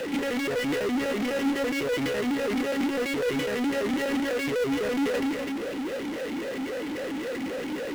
23 ca dnb layers
These are 175 bpm synth layers background music could be brought forward in your mix and used as a synth lead could be used with drum and bass.
background, bass, club, dance, drop, drum, dub-step, edm, effect, electro, electronic, fx, glitch-hop, house, layer, layers, lead, loop, multi, rave, sample, samples, sound, synth, tech, techno, trance